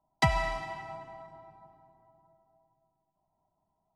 Tonal Impact E
Tonal impact playing the note E.
ableton, alternative, clandestine, drone, electro, electronic, E-minor, hip-hop, impact, layered, processed, tonal